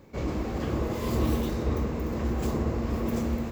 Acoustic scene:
subway station